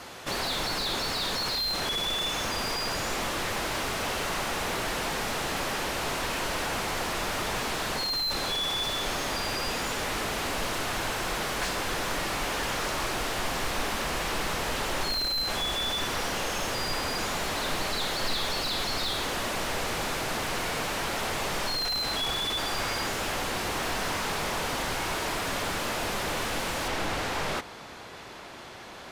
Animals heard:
Black-capped Chickadee, Black-throated Green Warbler, Ovenbird